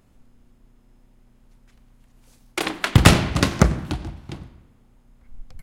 Two chairs thrown, fall down and bounce around on the ground.